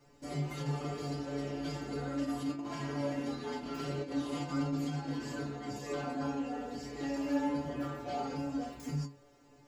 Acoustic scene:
cafe